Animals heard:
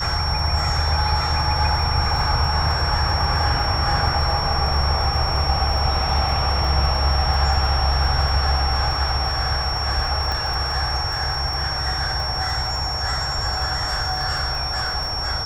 American Crow, Black-capped Chickadee, Gray Catbird